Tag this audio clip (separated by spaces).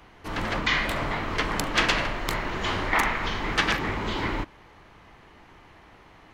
construction work tools